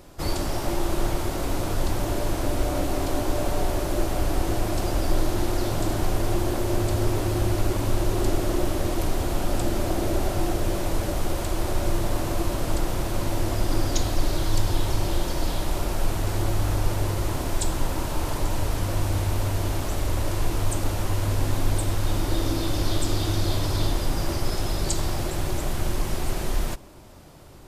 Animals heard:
Black-throated Green Warbler, Chestnut-sided Warbler, Eastern Chipmunk, Ovenbird